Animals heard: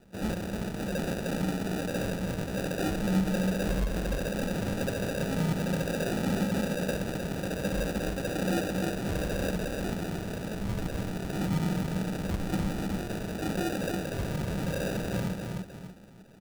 Cinnamon-throated Woodcreeper, Dull-capped Attila, White-necked Thrush